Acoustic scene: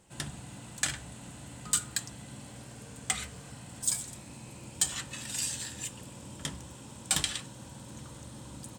kitchen